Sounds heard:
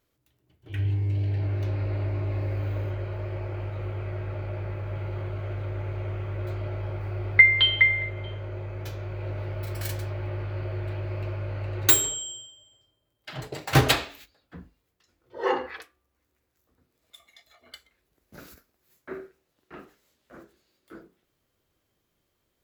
cutlery dishes, footsteps, microwave, phone ringing